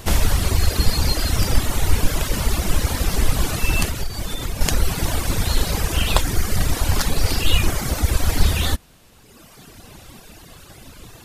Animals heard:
Hermit Thrush, Red-eyed Vireo, Yellow-rumped Warbler